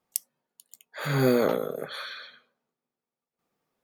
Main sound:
sigh